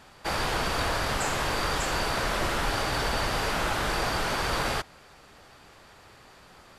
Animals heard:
Rufous-capped Warbler